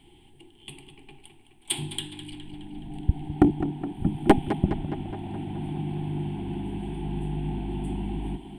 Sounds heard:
microwave oven, domestic sounds and home sounds